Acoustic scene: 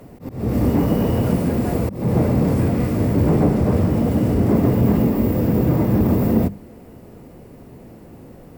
subway